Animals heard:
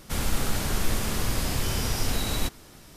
Black-throated Green Warbler, Hermit Thrush